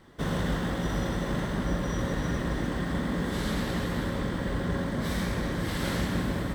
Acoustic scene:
residential area